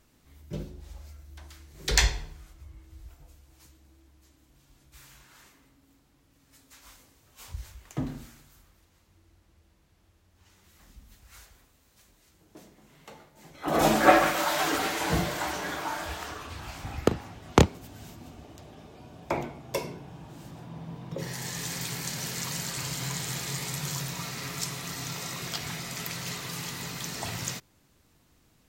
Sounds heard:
footsteps, light switch, running water, toilet flushing